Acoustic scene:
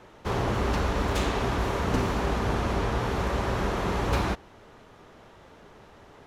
subway station